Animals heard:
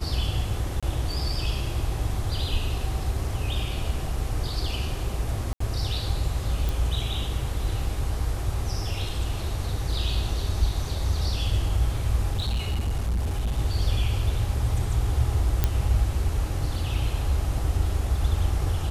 Ovenbird, Red-eyed Vireo